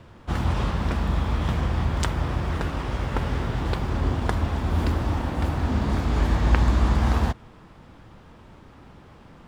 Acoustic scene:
residential area